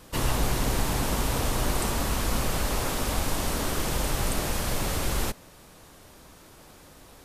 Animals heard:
Steller's Jay